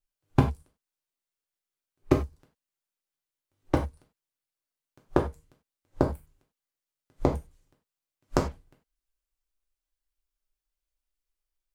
Falling on ground 1
By smashing and slamming a pillow on the couch, we created a foley sound that sounds like someone falling on the floor/ground or something heavy being dropped on the floor/ground.